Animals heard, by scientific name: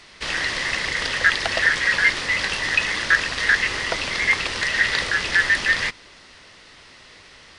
Boana bischoffi